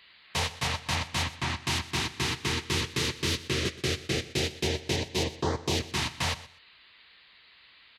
Agressive sweep synth loop mod. 1 120 bpm
agressinve synth loop with more processing and pitchshifting
source file:
sound-fx, electro, effect, tonal, ambient, sound-effect, processed-sound, loop, idm, modulated, percussive, glitch, noise